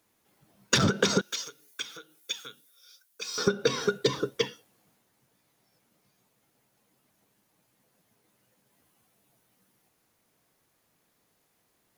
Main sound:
cough